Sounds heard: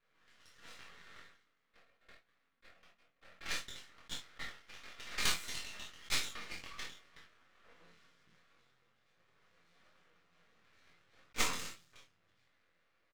door open close, keychain